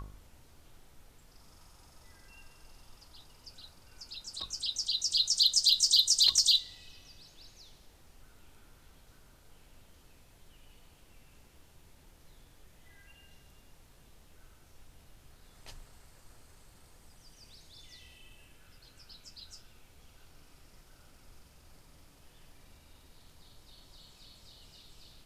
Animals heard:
American Crow, American Robin, Blackburnian Warbler, Blue-headed Vireo, Chestnut-sided Warbler, Ovenbird, Red Squirrel, Wood Thrush